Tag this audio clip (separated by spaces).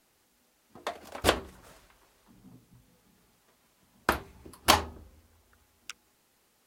close closing door dryer drying open opening shut shutting washer washing